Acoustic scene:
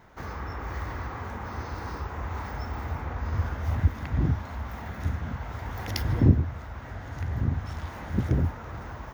park